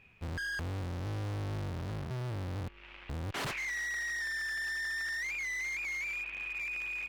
radio circuit bending 2
Noisy sounds recorded from a circuit-bent radio transistor
ciruit-bending, lo-fi, radio